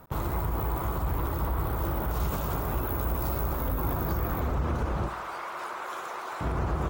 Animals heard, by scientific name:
Roeseliana roeselii